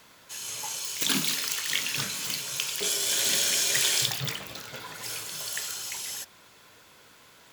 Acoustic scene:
restroom